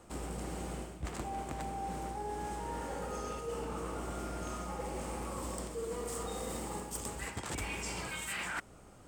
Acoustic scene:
subway station